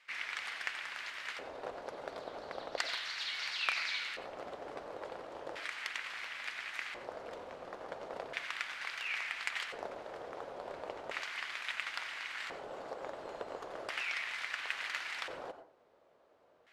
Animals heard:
Black-and-white Warbler, Ovenbird, Veery